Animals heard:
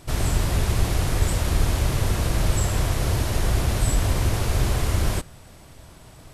unidentified bird